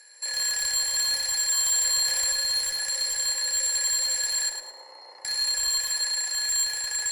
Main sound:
alarm